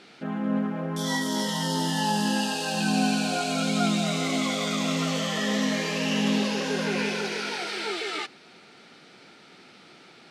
string effect
Sampled impression of one of the sounds I made on my Roland D50.